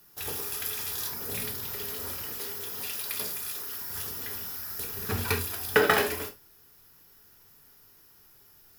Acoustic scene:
kitchen